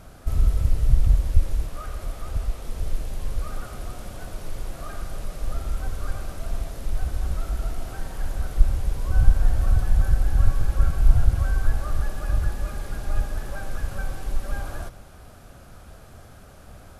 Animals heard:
Canada Goose